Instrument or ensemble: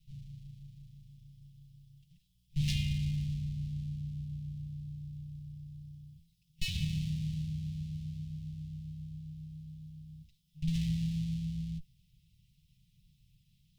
electric guitar